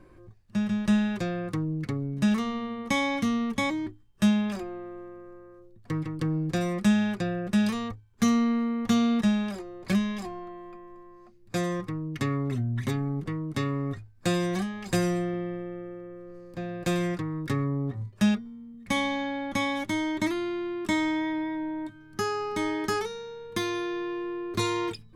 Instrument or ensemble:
acoustic guitar